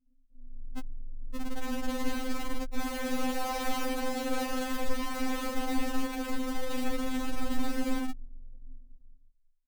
Monster Low Rumble 1
A low monster rumble.
creature, fantasy, low, monster, rumble